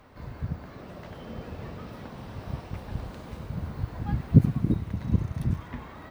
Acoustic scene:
residential area